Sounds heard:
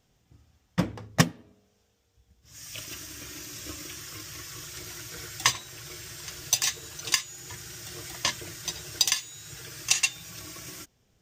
cutlery dishes, microwave, running water